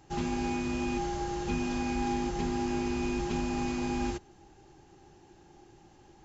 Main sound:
slide rail